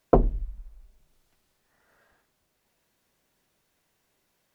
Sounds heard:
knock, door, domestic sounds and home sounds